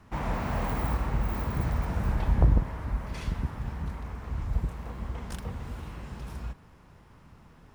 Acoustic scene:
street